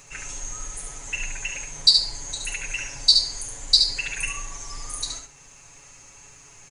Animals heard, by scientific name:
Dendropsophus nanus, Leptodactylus podicipinus, Physalaemus albonotatus